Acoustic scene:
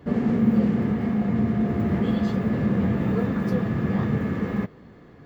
subway